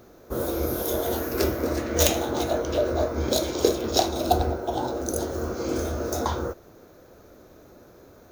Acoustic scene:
restroom